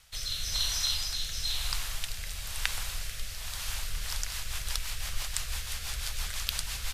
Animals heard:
Ovenbird